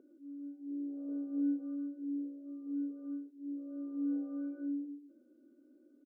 lucid drone 17 dry halfspeed
A wet finger rubbing a rim of an empty wine glass lowered an octave down.
Ho, ho, ho! Merry Christmas and Happy New Year 2018!
It's been a long while since I've uploaded 'Lucid Drone' sample which proved the most popular and demanded among my lot. Now here comes a newer version. Essentially this is just a sound of a wet finger rubbing the rim of an empty wine-glass. The sound is rendered half-speed, i.e. it is an octave down from the original.